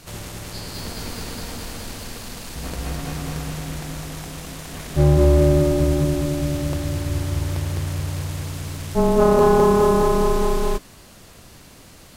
Rain & FM
Digital delay for background noise
west coast synthesis for bell and perc sequenced by wogglebug